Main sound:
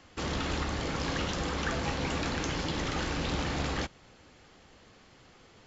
pump